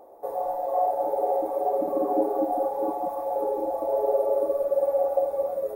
Noise reduction of aeolian guitar played with hair drier